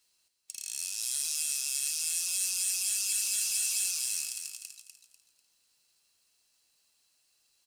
Angel Fly Fish Reel Fast Pull 1
Hardy Angel Fly Fishing Reel pulling out line fast
clicking, fly, turning